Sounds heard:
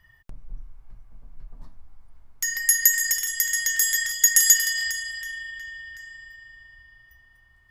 bell